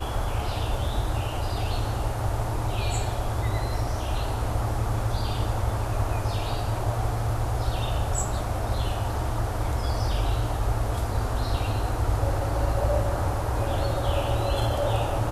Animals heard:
Eastern Wood-Pewee, Red-eyed Vireo, Scarlet Tanager, unidentified bird